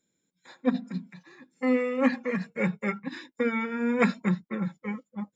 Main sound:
sigh